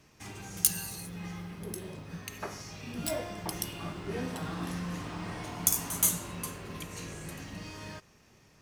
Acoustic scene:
restaurant